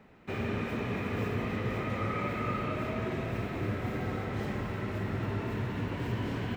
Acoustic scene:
subway station